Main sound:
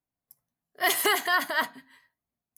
laughter